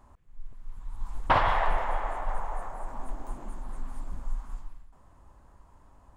Edited audio of a distant gun being fired and echoing throughout the surrounding woodlands of Florida. I have reduced some of the noise.
An example of how you might credit is by putting this in the description/credits:
The sound was recorded using a "H1 Zoom recorder" on 5th August 2017.